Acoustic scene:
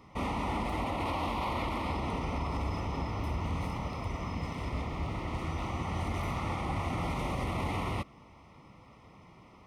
street